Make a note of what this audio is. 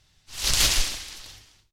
A single rustle of a bush
rustling, leaves, bush, rustle